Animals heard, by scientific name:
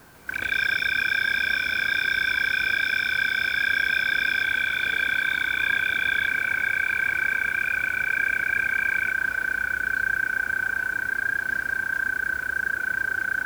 Gryllotalpa gryllotalpa